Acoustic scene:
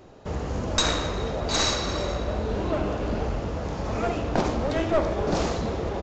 residential area